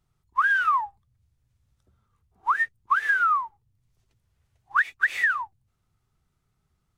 Wolf Whistle
A simple wolf-whistle